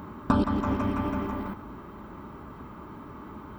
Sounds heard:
organ, keyboard (musical), musical instrument, music